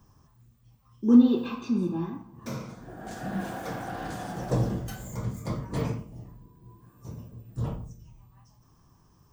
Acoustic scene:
elevator